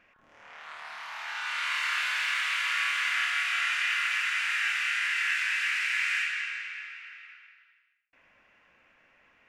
SteamPipe 1 Mechanical E3
This sample is part of the "SteamPipe Multisample 1 Mechanical" sample
pack. It is a multisample to import into your favourite samples. The
sample is a sound that in the lower frequencies could be coming from
some kind of a machine. In the higher frequencies, the sound deviates
more and more from the industrial character and becomes thinner. In the
sample pack there are 16 samples evenly spread across 5 octaves (C1
till C6). The note in the sample name (C, E or G#) does not indicate
the pitch of the sound but the key on my keyboard. The sound was
created with the SteamPipe V3 ensemble from the user library of Reaktor. After that normalising and fades were applied within Cubase SX & Wavelab.
industrial, multisample, reaktor